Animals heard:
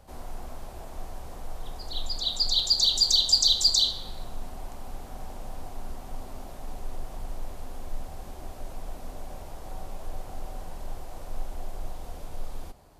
Ovenbird